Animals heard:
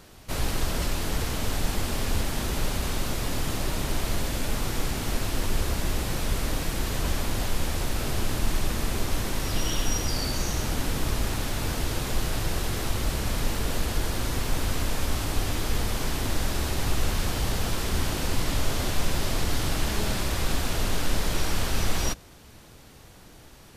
Black-throated Green Warbler